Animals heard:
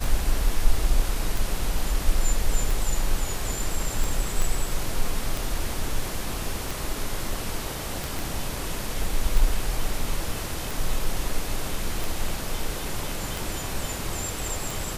Golden-crowned Kinglet, Red-breasted Nuthatch